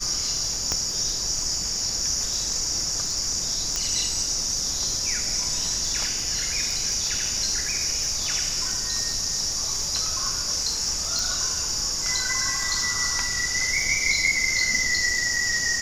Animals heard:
Buff-breasted Wren, Cinereous Tinamou, Cobalt-winged Parakeet, Mealy Parrot, Rufous-fronted Antthrush